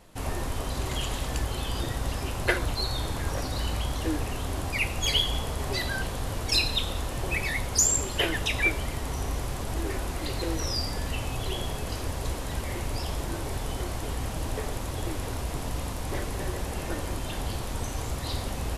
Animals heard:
Gray Catbird